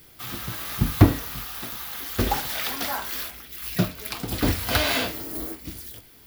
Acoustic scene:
kitchen